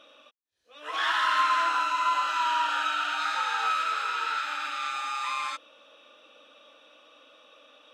A group of persons standing near 2 different microphones making a fairly long scream.Recorded with a SM 58 and a Behringer B1 via an Mbox (panned in Logic Express -30+30) giving a typical stereo sound.